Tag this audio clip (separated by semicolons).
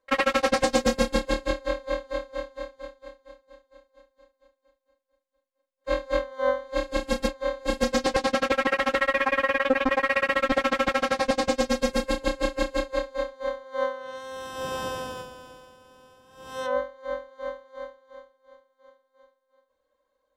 fx; plugin; synth; vst